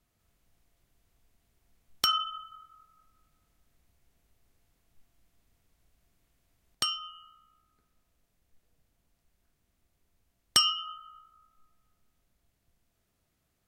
Glass Ding
Glasses dinging.
Recorded with Zoom H2. Edited with Audacity.
glass, ding, cling, wine-glass, liquid, iced-water, water, crystal, bang, toast, ting, ice-water, chrystal, collision, clang, iced